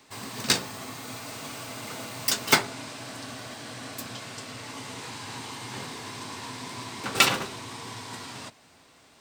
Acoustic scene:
kitchen